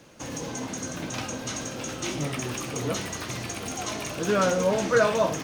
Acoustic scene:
crowded indoor